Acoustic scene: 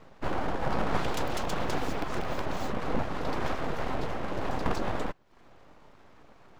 subway station